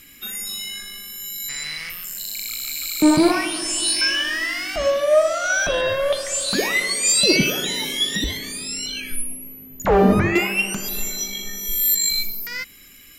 A drone patch on a doepfer system. The system gets gates and cv from a telephone pickup listening on the harddrive and fans on a macbook. I think everything passes through the A199 - Spring reverb module aswell.
a-199, doepfer, drone, pickup, telephone